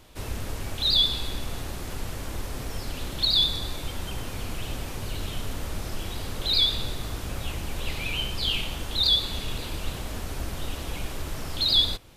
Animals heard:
Blue-headed Vireo, Red-eyed Vireo